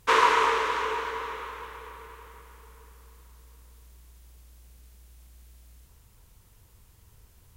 Desert wind stereo
Desert, stereo, wind